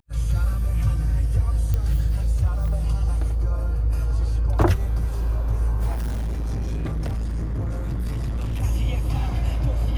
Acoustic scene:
car